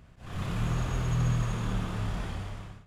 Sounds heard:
car, motor vehicle (road), vehicle